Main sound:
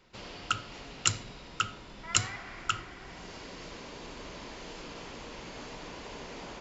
valve